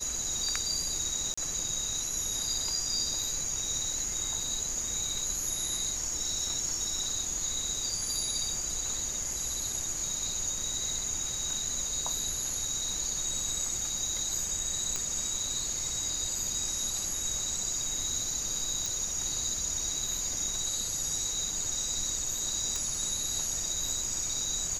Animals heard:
Hauxwell's Thrush